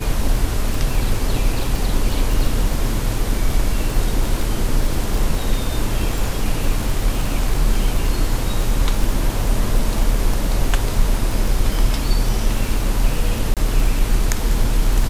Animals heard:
American Robin, Black-capped Chickadee, Black-throated Green Warbler, Hermit Thrush, Ovenbird